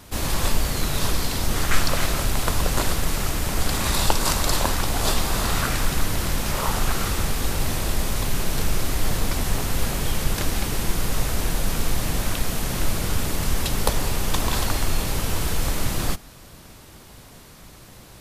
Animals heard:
Black-throated Blue Warbler, Black-throated Green Warbler